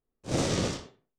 Getting magically hit in a video game. Overprocessing an own recording.
Edited with Audacity.
Plaintext:
HTML: